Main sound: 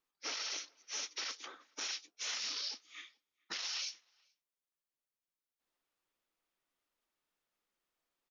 sniff